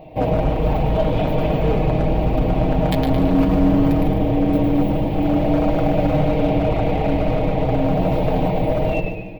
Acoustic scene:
street